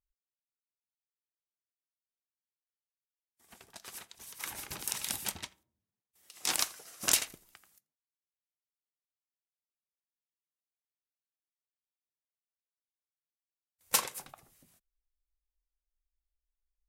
Distinct sounds of opening a paper envelope, pulling out a letter and moving the paper around in different ways. This was originally recorded for a theatre play with a pantomime sequence of handling a letter. Recorded with a matched pait of Rode NT 5 Microphones.
crumple, letter, paper, rustling, tear